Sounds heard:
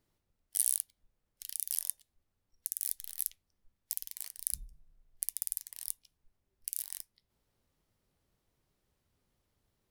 ratchet and pawl, mechanisms